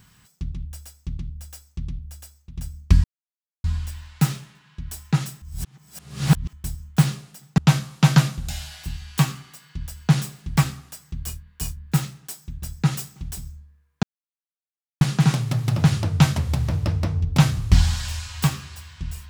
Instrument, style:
drum kit, rock